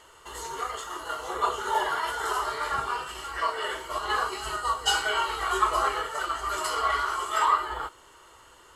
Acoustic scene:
crowded indoor